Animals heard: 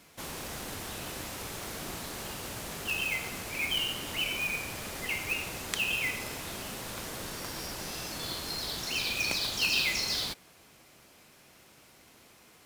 American Robin, Black-throated Green Warbler, Ovenbird